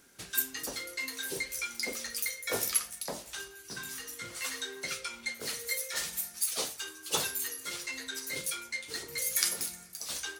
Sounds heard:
footsteps, keychain, phone ringing